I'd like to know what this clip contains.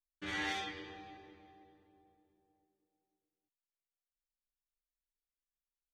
Plucked Remix 01
This is one in a series of remixes of AlienXXX's Contact Mic sample pack.
fx, mic, rubberband, processed, remix, contact